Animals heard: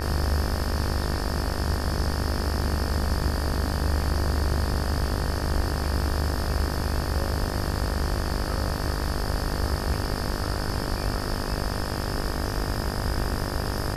American Crow